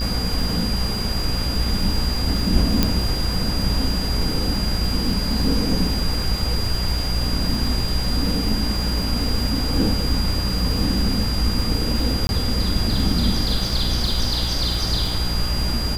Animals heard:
Black-throated Blue Warbler, Ovenbird